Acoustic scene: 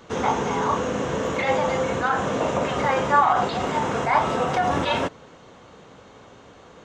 subway